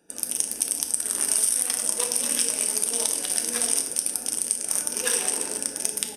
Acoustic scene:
restaurant